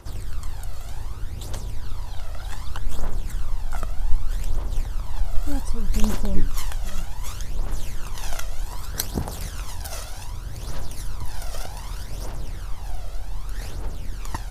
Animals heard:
Ovenbird